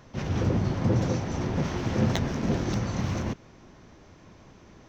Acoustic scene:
bus